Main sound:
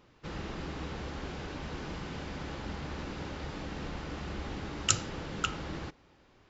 valve